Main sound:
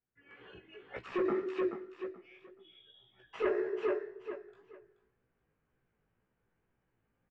sneeze